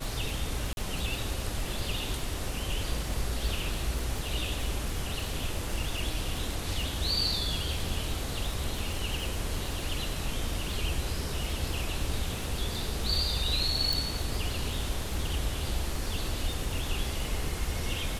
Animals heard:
Eastern Wood-Pewee, Red-eyed Vireo